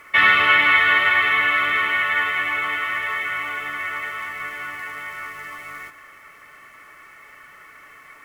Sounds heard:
musical instrument, music